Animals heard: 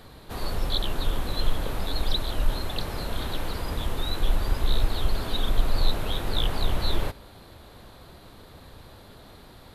Eurasian Skylark